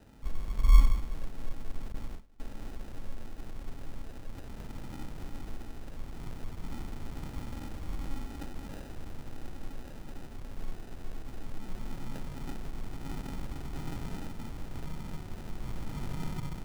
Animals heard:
Black-throated Green Warbler